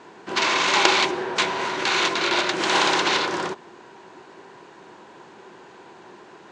Metro station Barceloneta in Barcelona. The entrance gates at the metro stations in Barcelona. The typical sounds of automated ticket machines. Recorded with a MD recorder and a Electret Condenser Microphone with a Directive angle of 120°.